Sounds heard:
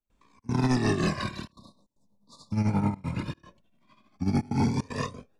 animal